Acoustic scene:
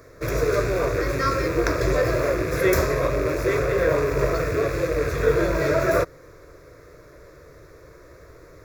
crowded indoor